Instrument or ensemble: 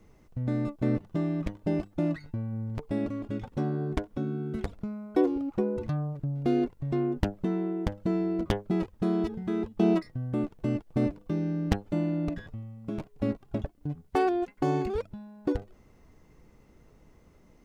acoustic guitar